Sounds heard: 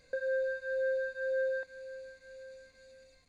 keyboard (musical), musical instrument, music